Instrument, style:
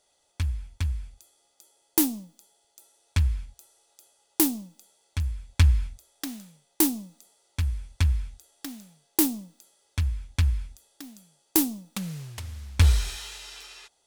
drum kit, rock